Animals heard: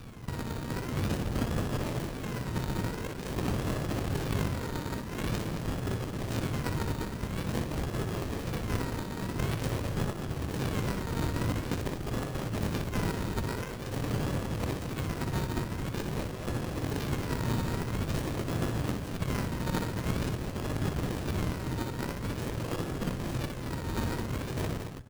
Buff-throated Woodcreeper, Hauxwell's Thrush, Spot-winged Antshrike